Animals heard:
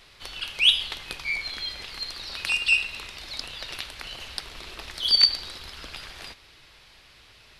Iiwi